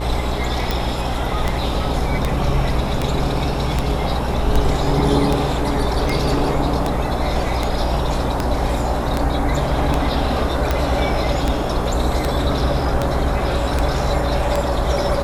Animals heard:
Red-winged Blackbird, unidentified bird